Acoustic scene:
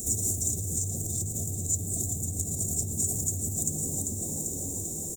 car